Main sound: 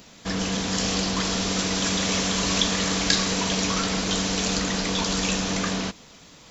pump